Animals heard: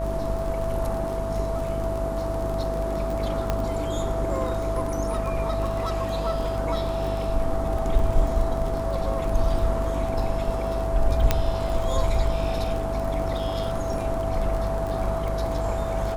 Brown-headed Cowbird, Canada Goose, Common Grackle, Red-winged Blackbird, unidentified bird